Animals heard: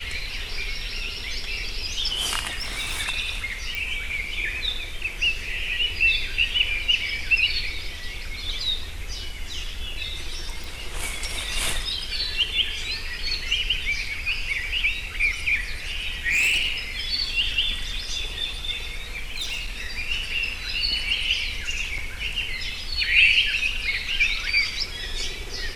Apapane, Hawaii Akepa, Hawaii Amakihi, Iiwi, Omao, Red-billed Leiothrix